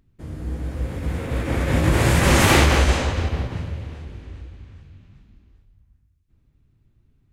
Shock Cluster Hit (120 BPM)
Cinematic Shock Cluster Hit
Cluster, Effect, Hit, Movie